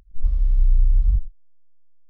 machination-dry
Could be used as moving sounds for something large or machine-like.